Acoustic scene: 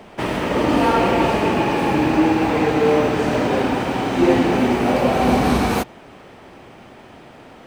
subway station